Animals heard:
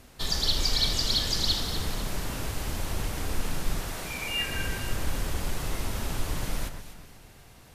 Hermit Thrush, Ovenbird, Wood Thrush